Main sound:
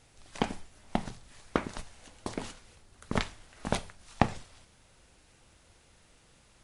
footsteps